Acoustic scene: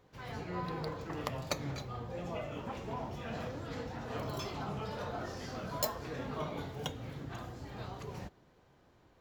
restaurant